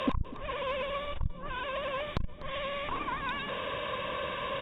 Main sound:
mosquito